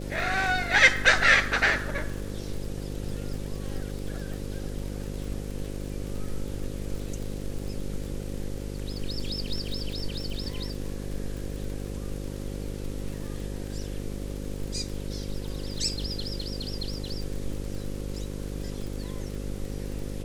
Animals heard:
Chinese Hwamei, Erckel's Francolin, Hawaii Amakihi